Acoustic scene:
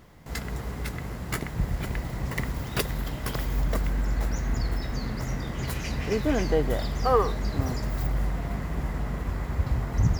park